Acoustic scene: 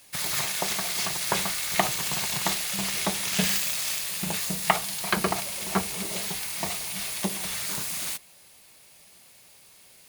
kitchen